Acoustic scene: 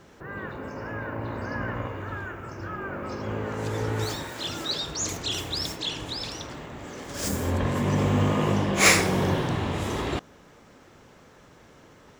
residential area